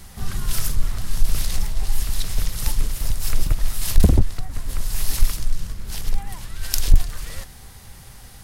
Walk through the pine in Prat of Llobregat. Recorded with a Zoom H1 recorder.